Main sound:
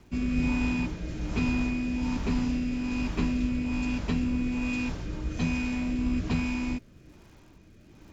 slide rail